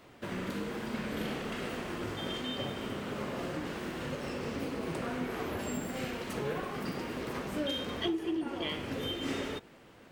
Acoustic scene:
subway station